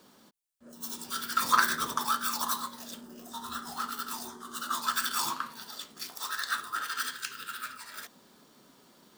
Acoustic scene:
restroom